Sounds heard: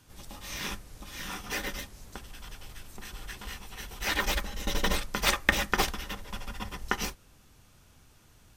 writing, domestic sounds and home sounds